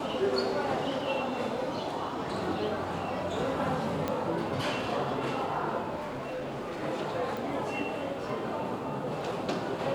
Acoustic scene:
crowded indoor